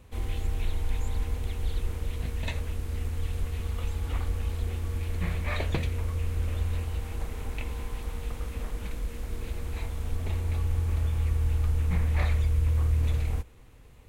Ambi - Oil welding in field cows birds, more distance - binaural stereo recording DPA4060 NAGRA SD - 2012 01 19 California N-E of Bakersfield
California, binaural, SD, cows, NAGRA, ambi, stereo, ambiance, DPA, welding, 4060, field, birds